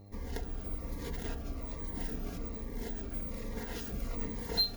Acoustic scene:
bus